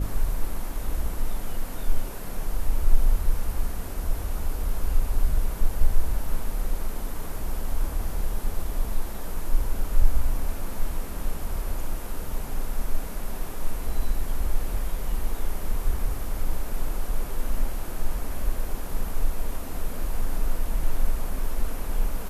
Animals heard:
Rock Wren, White-crowned Sparrow, unidentified bird